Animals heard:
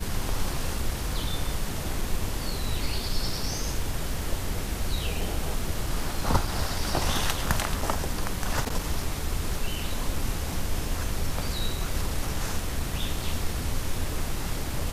Black-throated Blue Warbler, Blue-headed Vireo